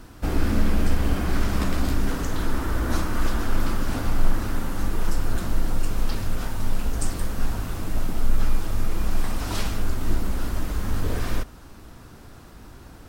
indoors ambient room tone 1
indoors, room, tone, ambient